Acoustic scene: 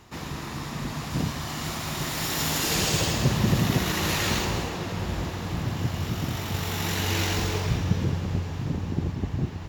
street